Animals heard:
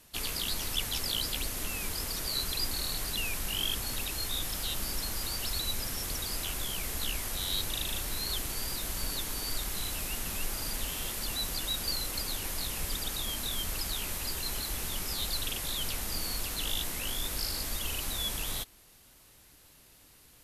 Eurasian Skylark